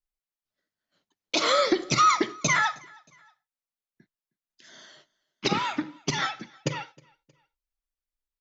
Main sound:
cough